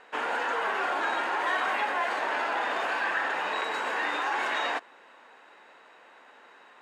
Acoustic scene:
subway station